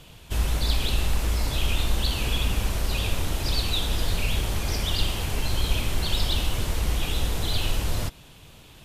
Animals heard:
Red-eyed Vireo